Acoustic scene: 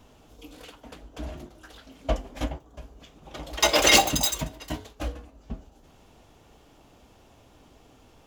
kitchen